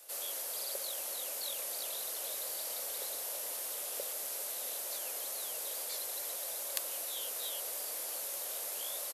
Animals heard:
Eurasian Skylark, Hawaii Amakihi